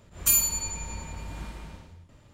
13 Campana timbre Hotel IPIALES2
field-recording, grabacion-de-campo, paisaje-sonoro, pasto-sounds, proyecto-SIAS-UAN, SIAS-UAN-project, sonidos-de-pasto, soundscape